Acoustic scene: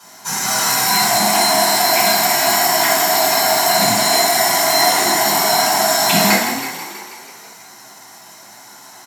restroom